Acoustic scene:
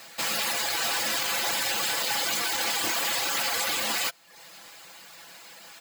kitchen